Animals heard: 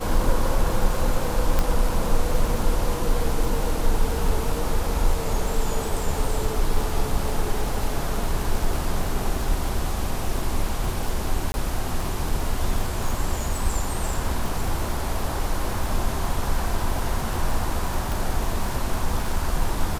Blackburnian Warbler